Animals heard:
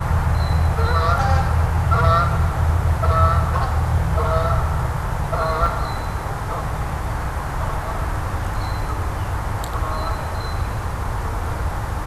Blue Jay, Canada Goose